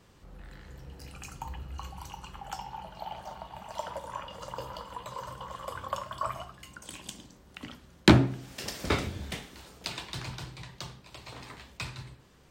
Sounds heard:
keyboard typing, running water